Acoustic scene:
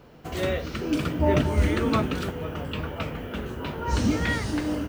park